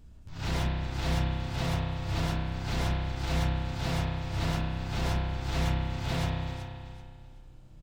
A basic beat made using Mixcraft 9.
loop, digital, percussion